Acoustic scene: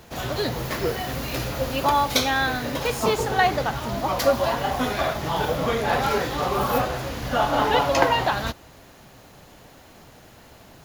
restaurant